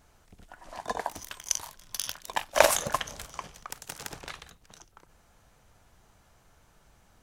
Tumbling Sewing Basket
The parts inside a wicker sewing basket tumbling close to the mic.